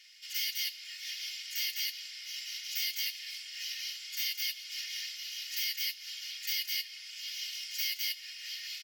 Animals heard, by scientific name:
Pterophylla camellifolia